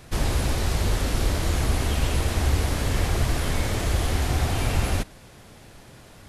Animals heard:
Red-eyed Vireo, Wood Thrush